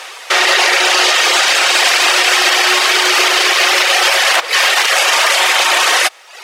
A robot vacuum (iRobot Roomba 660 ®) moving around a 4x3 m room. Sennheiser MKH60 + MKH30 into Shure FP24 preamplifier, PCM M10 recorder. Decoded to Mid-side stereo with free Voxengo VSt plugin, and normalized.